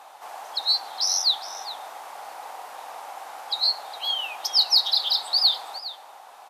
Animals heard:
Fox Sparrow